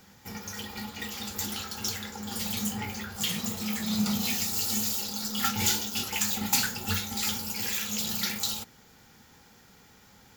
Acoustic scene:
restroom